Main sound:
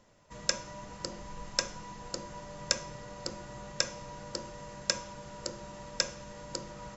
valve